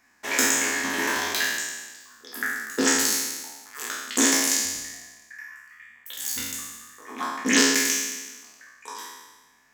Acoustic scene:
restroom